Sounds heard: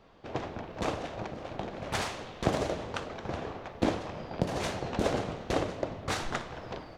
fireworks, explosion